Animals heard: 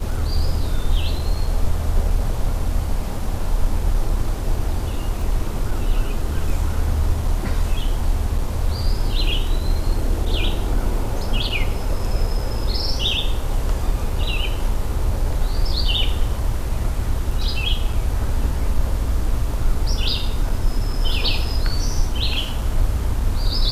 Black-throated Green Warbler, Eastern Wood pewee, Red-eyed Vireo